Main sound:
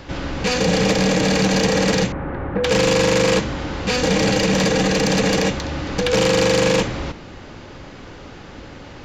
slide rail